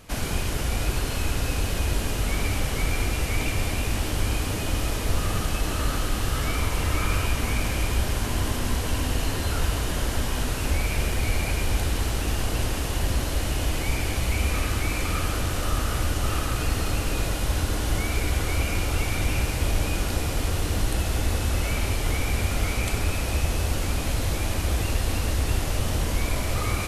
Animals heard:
American Crow, Tufted Titmouse